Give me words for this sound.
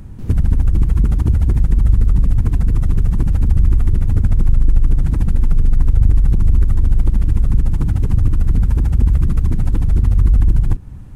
A stationary helicopter sound made using GarageBand. Hope you enjoy!
ambience, ambient, cool, helicopter, helicopter-stationary